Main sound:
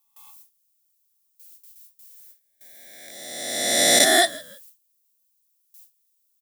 cough